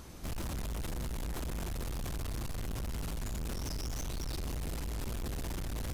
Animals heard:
Brown Creeper